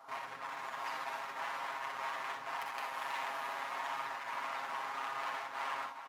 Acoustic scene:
residential area